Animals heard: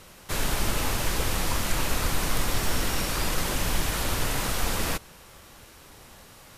Black-throated Green Warbler